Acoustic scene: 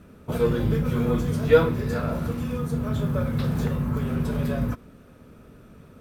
crowded indoor